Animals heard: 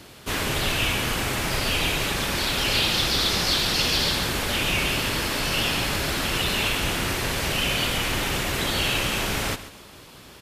Ovenbird, Pine Warbler, Red-eyed Vireo